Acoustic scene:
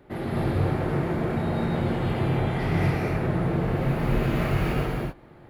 elevator